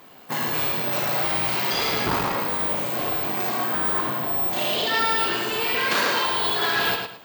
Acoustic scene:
cafe